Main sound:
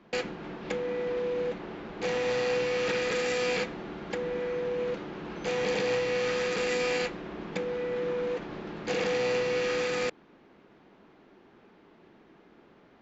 slide rail